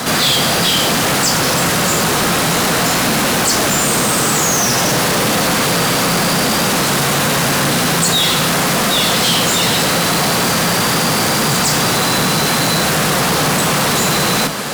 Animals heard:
Boat-billed Flycatcher, Rufous-tailed Hummingbird